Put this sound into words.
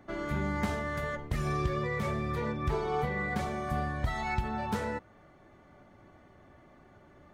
Menu Music Loop. The loop has a Japanese feel to it.
drums, traditional, dojo, Menu, erhu, music, loop, string